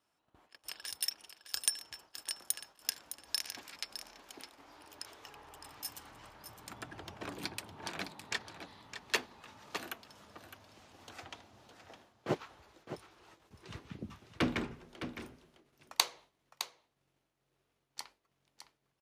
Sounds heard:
door open close, keychain, light switch